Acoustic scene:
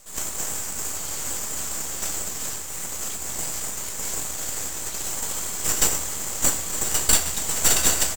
kitchen